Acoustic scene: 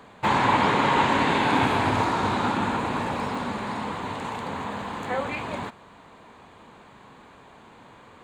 street